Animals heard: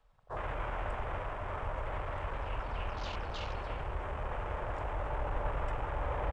Ovenbird